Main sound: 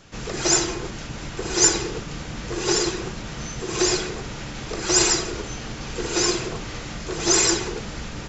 slide rail